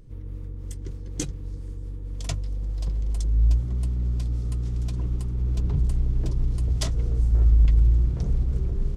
This a recording of a Ford Escort 1.4 from 1993, starting up and driving. You can hear a handbrake being released, the whiskers, the turnlights and maybe a little rain. The road sounds wet from the rain. You can also hear me shifting gears, from first to second and third.
Recorded with a TSM PR1 portable digital recorder, with external stereo microphones. Equalized and noise reduced in Audacity.